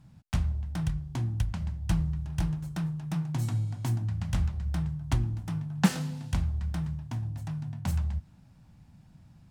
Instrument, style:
drum kit, rock